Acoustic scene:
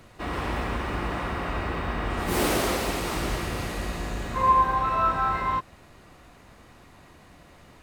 subway station